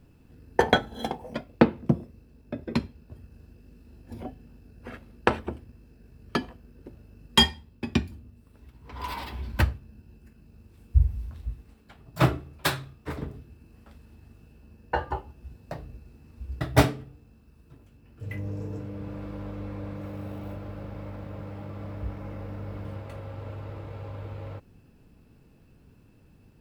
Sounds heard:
cutlery dishes, footsteps, microwave, wardrobe drawer open close